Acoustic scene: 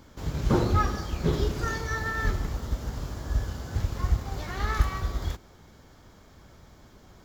park